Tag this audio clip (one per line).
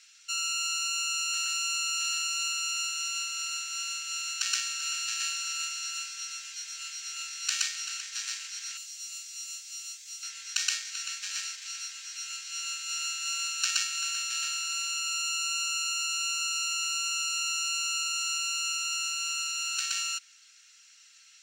atmosphere
electro
mutant
illbient
movie
creepy
fear
ambient
drone
lab
dark
horror
monster
film
bakground
effect
pad
lead
abstract
noise
filter
criminal
cinematic
alien
drama
experiment
granular
ambience
bad
funk